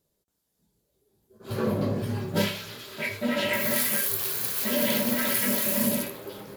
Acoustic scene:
restroom